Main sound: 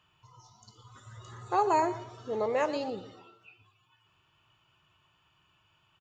laughter